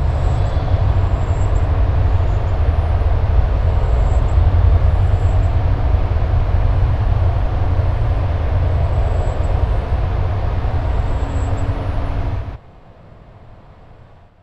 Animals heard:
Black-capped Chickadee